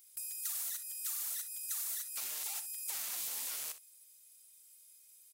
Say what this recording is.
Ghost Alien Monster Communications
I was exporting a graphic in Adobe After Effects and the export had errors and came up with this sound. Thought it was pretty cool.
Alien, creepy, effect, electric, Ghost, loud, Monster, radio, technology